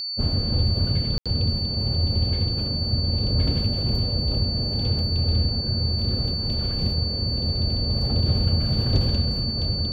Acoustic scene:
bus